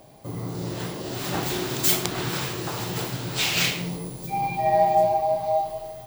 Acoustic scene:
elevator